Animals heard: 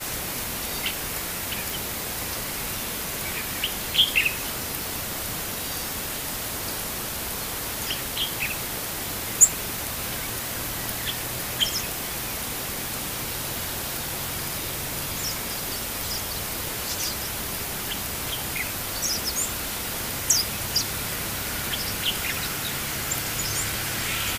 Common Bulbul, Red-cheeked Cordonbleu